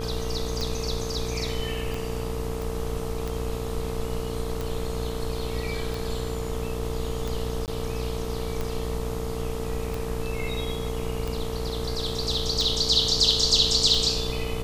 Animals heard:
Cedar Waxwing, Ovenbird, Wood Thrush